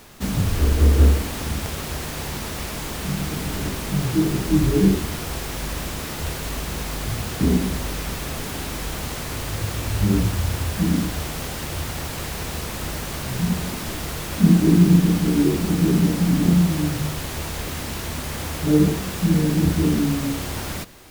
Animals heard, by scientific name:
Stenobothrus stigmaticus